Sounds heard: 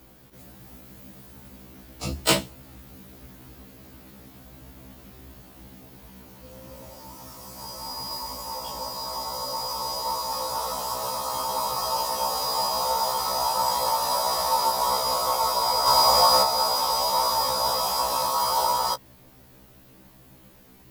light switch, vacuum cleaner